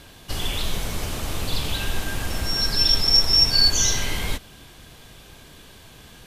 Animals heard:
Black-throated Green Warbler, Blue Jay, Red-eyed Vireo